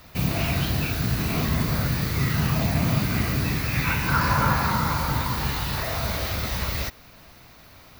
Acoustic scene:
park